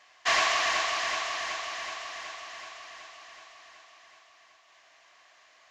This was the begin with a brush in our dirty old room of our radio-station :D